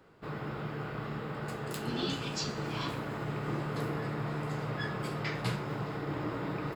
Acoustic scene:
elevator